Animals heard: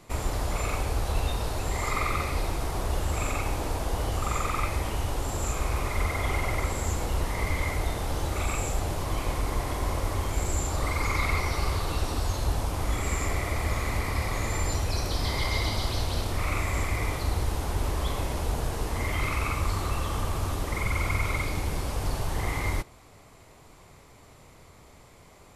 Cedar Waxwing, Gray Catbird, Northern Waterthrush